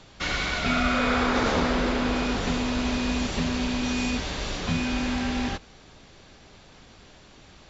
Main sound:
slide rail